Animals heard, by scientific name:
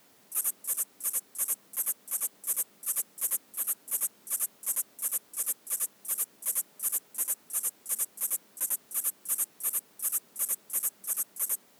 Liara magna